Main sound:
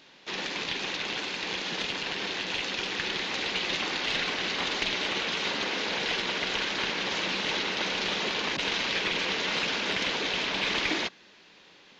rain